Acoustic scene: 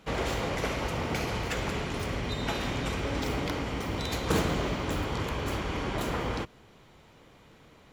subway station